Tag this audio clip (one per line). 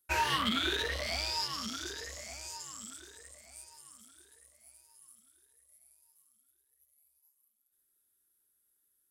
weird
sweep
fx
future
sound-design
soundeffect
synth
freaky
acid
sci-fi
digital
electronic
sfx